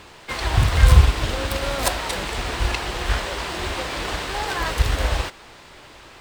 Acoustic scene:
park